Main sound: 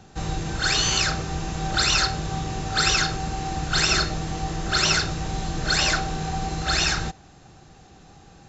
slide rail